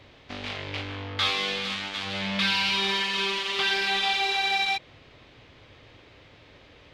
100 Dertill n Amp Synth 04
dirty, crushed, bit, digital, synth